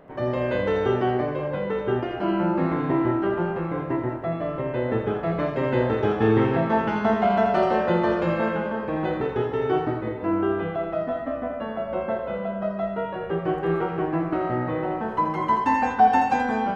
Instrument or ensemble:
solo piano